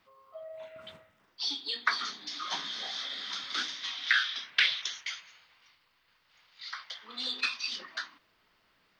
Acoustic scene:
elevator